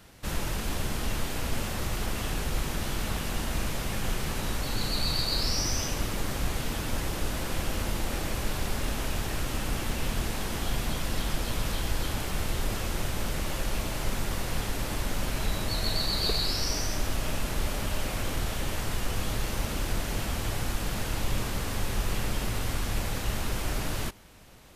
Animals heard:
Black-throated Blue Warbler, Ovenbird